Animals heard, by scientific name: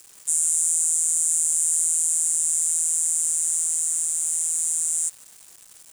Diceroprocta eugraphica